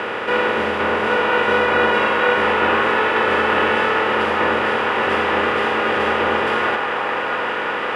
band biye
I recorded an wedding processing band party sound in my mobile in kolkata.